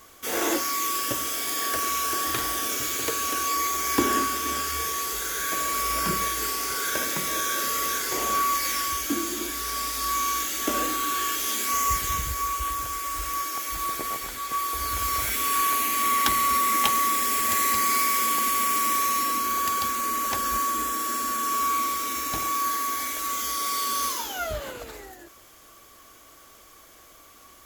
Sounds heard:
door open close, vacuum cleaner